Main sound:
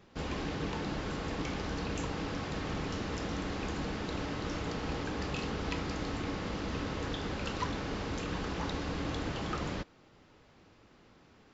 pump